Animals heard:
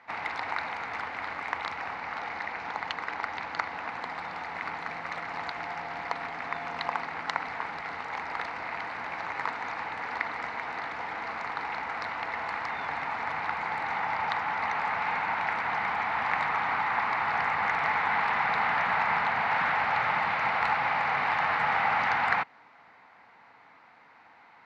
Blue Jay